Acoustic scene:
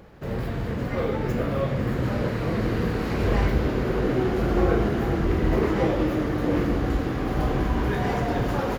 subway station